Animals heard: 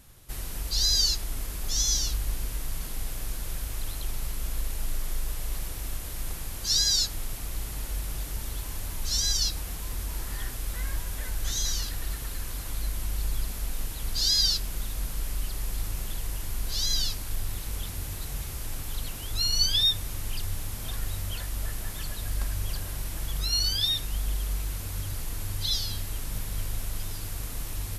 Erckel's Francolin, Eurasian Skylark, Hawaii Amakihi, House Finch